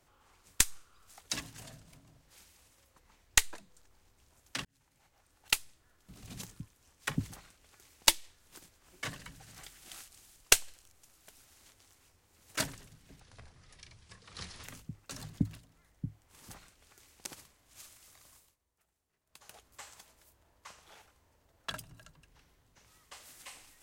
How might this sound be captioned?
Snapping small twigs gathering wood
sticks, cracking, wooden, crunch, wood, branches, crack